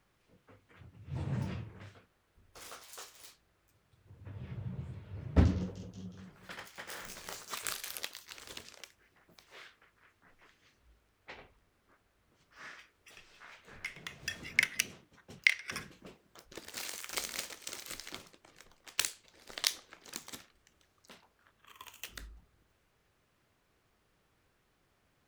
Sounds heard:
footsteps, wardrobe drawer open close